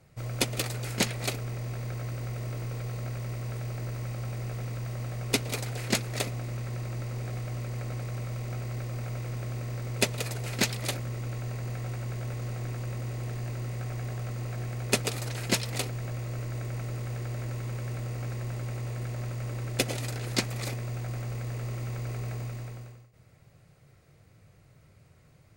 35mm SLIDE PROJECTOR
A stereo recording of a 35mm still camera slide projector. Stereo matched Oktava MC-012 cardoid capsules XY Array.